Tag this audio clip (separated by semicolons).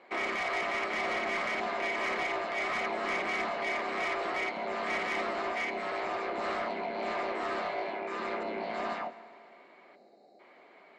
Sound; Ambient; Sci-Fi; Background; game; Dub; track; project; Strange; Dubstep; Electronic; cartoon; Weird; video; Alien; Funny; Effect; Machine; Audio; Spooky; Noise